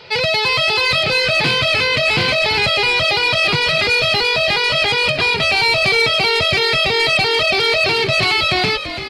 A recording of a typical metal 'hammer-on' guitar riff with distortion.
the
guitar technique hammer-on is done literally by "hammering" down the
string with a left hand finger, often performed in conjunction with a
note first plucked by the right hand on the same string.
I'm still working on mastering this technique.